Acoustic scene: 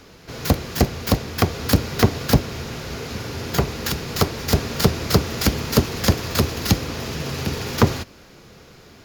kitchen